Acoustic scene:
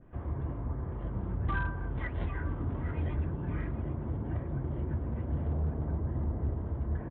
car